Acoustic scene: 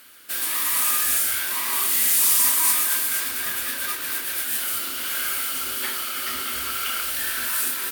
restroom